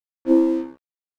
a user interface sound for a game